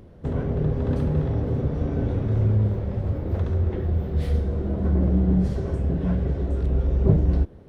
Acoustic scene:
bus